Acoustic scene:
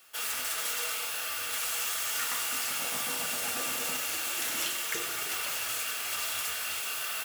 restroom